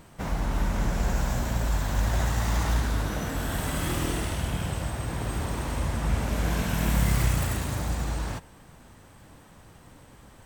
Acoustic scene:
street